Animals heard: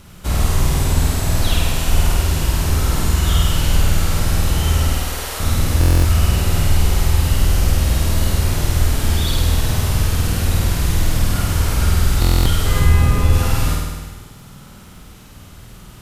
American Crow, Blue Jay, Blue-headed Vireo